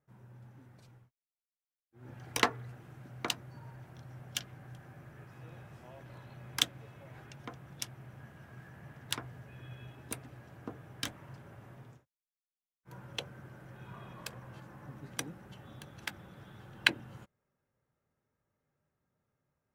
Auto Rickshaw - Clicks, Creaks, and Noises
Bajaj Auto Rickshaw, Recorded on Tascam DR-100mk2, recorded by FVC students as a part of NID Sound Design workshop.
Rick, Autorickshaw, Richshaw, Auto, India, Ric, Tuk